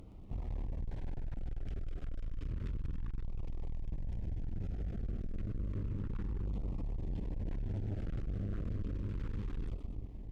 Factory Atmo
Factory Stea,punk Atmosphere
Cinematic, Travel, Buzz, Factory, Buzzing